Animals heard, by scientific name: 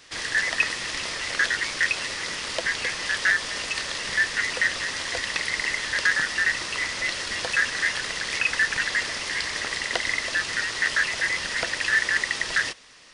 Boana bischoffi, Sphaenorhynchus surdus